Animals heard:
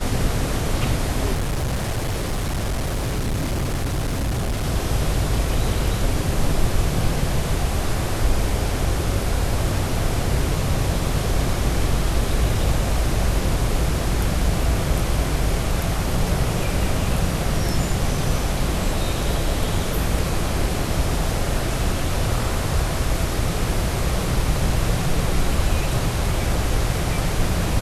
Baltimore Oriole